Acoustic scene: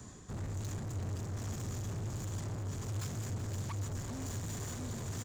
car